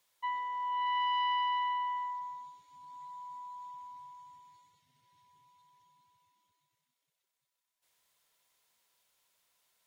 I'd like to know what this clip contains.
Dist sng B 2nd str 5th frt Hrm
B (2nd) string, 5th fret harmonic.